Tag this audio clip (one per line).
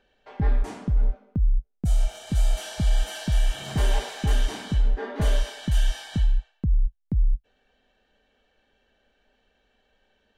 echo
techno-kick
drummed
room
drummer
roomy
minimal-techno
drums
house
minimal
techno
roomy-drums